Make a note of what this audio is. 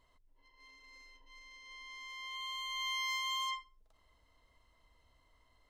Violin - C6 - bad-dynamics
Part of the Good-sounds dataset of monophonic instrumental sounds.
instrument::violin
note::C
octave::6
midi note::72
good-sounds-id::3780
Intentionally played as an example of bad-dynamics
C6, good-sounds, multisample, neumann-U87, single-note, violin